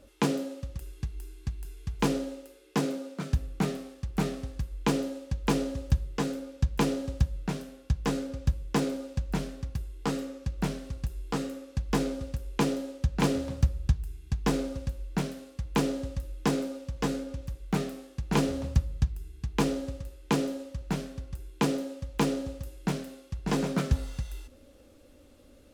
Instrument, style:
drum kit, rock